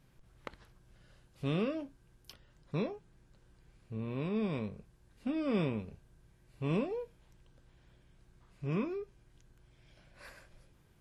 hmmm question 2
A man saying "hmm?" a few different ways
man, hm, question, hmmm, hmm, male